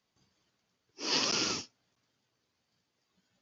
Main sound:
sniff